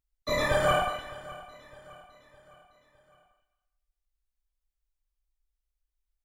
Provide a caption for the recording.
I used FL Studio 11 to create this effect, I filter the sound with Gross Beat plugins.
computer, digital, fx, sound-design, robotic, sound-effect, lo-fi, game, electric